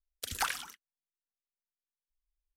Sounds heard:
splash and splatter, liquid